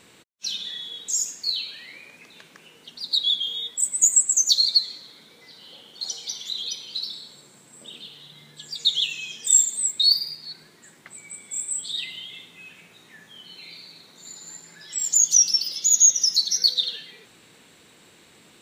birdsong, spring,English countryside
Spring birdsong, nature reserve, Hampton Lode Worcestershire UK.